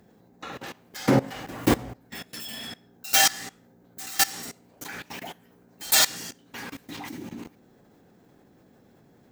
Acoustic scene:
kitchen